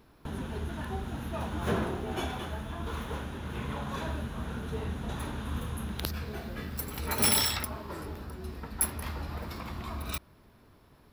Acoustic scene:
restaurant